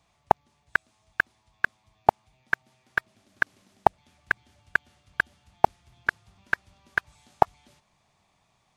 Metronome concentration challenge for for drummers
135 bpm metronome concentration challenge for drumming practice. Can you play drum rudiments locked to the click while a backing track of music comes in and out to distract you? It's a tough one for the brain - good luck!
metronome, exercise, time, concentration, drummer, timing, drums, percussion, practice